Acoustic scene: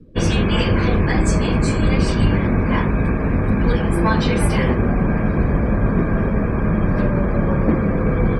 subway